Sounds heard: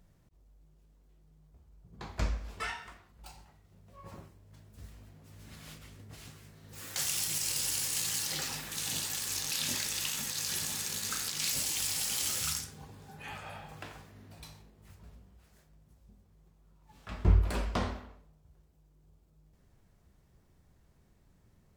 door open close, light switch, running water